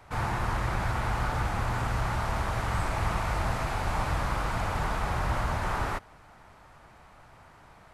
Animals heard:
unidentified bird